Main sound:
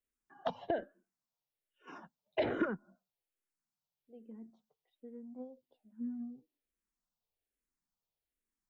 cough